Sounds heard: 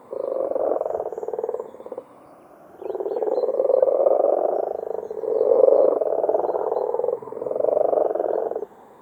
frog, wild animals, animal